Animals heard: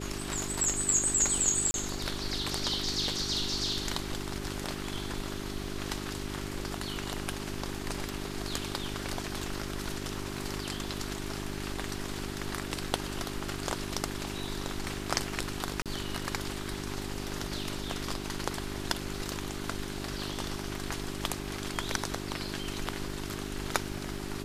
Black-and-white Warbler, Blue-headed Vireo, Ovenbird